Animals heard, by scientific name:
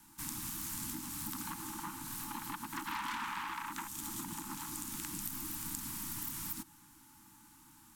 Baetica ustulata